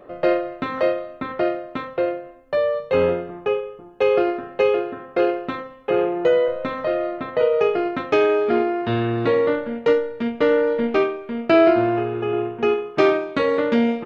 Song1 PIANO Fa 4:4 80bpms
Fa, bpm, Chord, 80, Piano, blues, HearHear, loop, rythm, beat